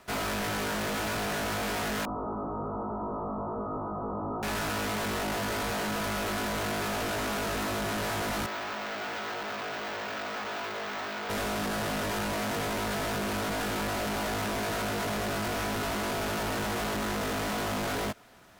Very Much Distortion
40 Seconds of pure distortion. Nothing more to say. A bit of a mistake happened, while playing with Audacity.
distortion, much, very